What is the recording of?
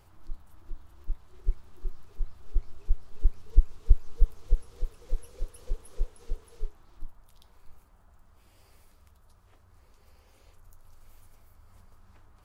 Whip Dry
Whip, Metal, Whoosh